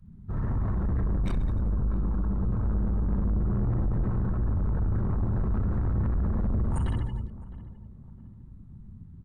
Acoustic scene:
car